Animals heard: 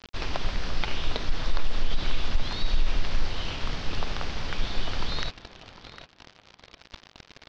Hermit Thrush, Red-eyed Vireo